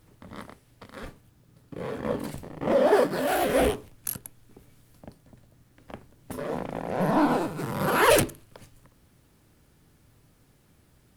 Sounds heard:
zipper (clothing), domestic sounds and home sounds